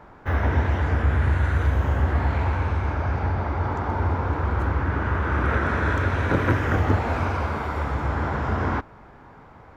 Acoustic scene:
street